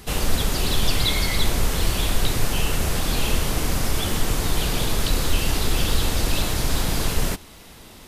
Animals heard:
Ovenbird, Red-eyed Vireo